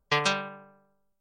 Pickup Sound
A brief "pickup" or "get" sound effect, which could be played upon acquiring an item or perhaps pressing a menu button. Made in Audacity.
short, ding, menusound, gamesounds, beep, get, buttonsound, bloop